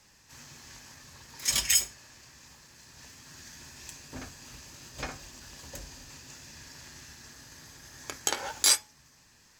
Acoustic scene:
kitchen